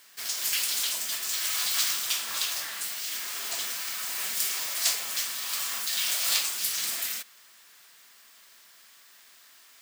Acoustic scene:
restroom